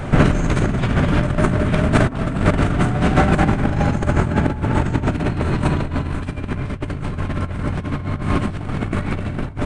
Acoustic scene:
bus